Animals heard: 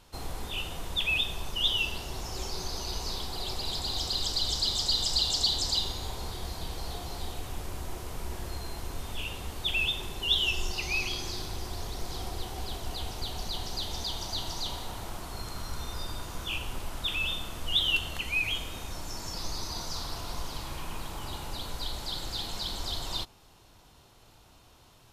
Black-capped Chickadee, Black-throated Green Warbler, Chestnut-sided Warbler, Ovenbird, Scarlet Tanager